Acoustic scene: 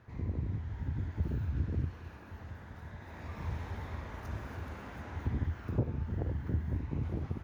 street